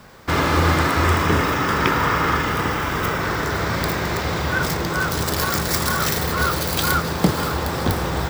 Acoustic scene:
street